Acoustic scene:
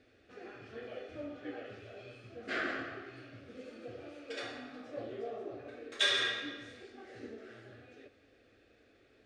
crowded indoor